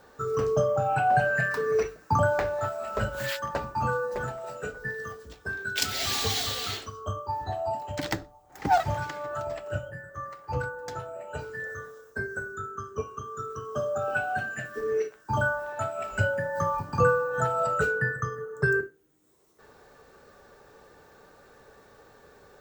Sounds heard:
footsteps, phone ringing, window open close